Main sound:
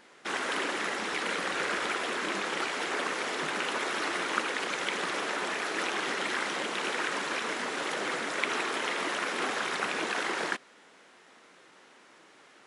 stream or river